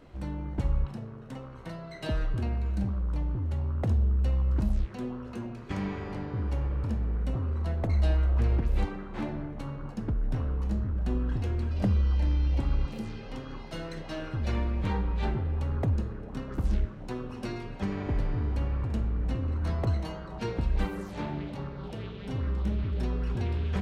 Thanks, and have a nice day! I also added some sweet FX, too! :P
Sound Count: 37
Tempo: 120 BPM
Victornatas, haunted, thrill, creepy, suspense, combination, horror